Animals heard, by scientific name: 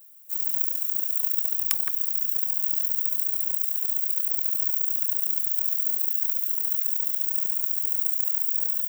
Conocephalus fuscus